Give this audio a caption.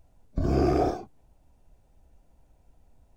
Deep Exhale 1
Deep Exhale Creature Monster
Deep, Exhale, Monster